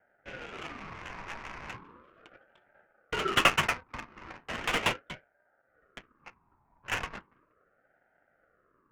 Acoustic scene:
kitchen